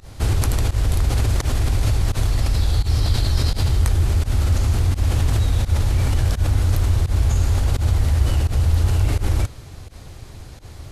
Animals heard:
Common Yellowthroat